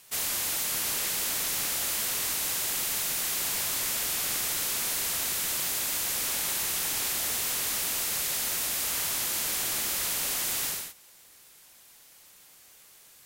check your volume! Some of the sounds in this pack are loud and uncomfortable.
A collection of weird and sometimes frightening glitchy sounds and drones.
White noise created by importing an image into audacity as raw data.